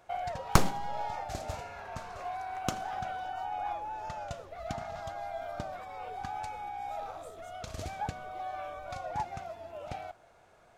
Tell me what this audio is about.
civil war battle noise
noise from a civil war reenactment